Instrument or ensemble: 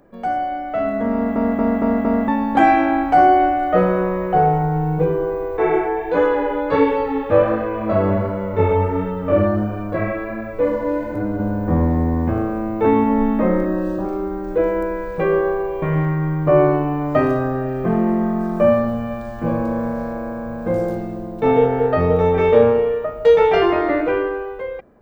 solo piano